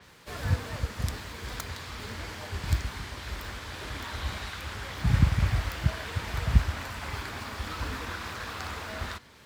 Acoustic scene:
park